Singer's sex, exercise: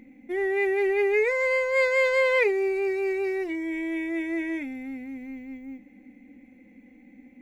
male, arpeggios